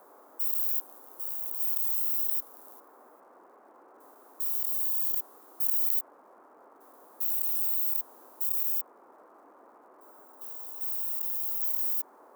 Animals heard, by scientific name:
Tylopsis lilifolia